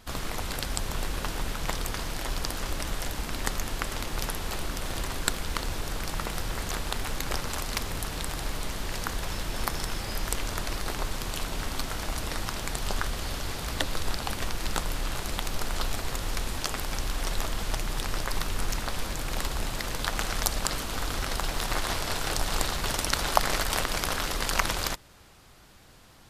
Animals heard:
Black-throated Green Warbler